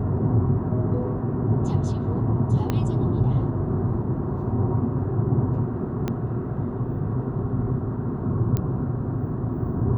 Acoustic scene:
car